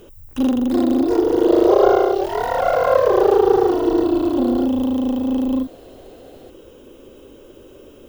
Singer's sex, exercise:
female, arpeggios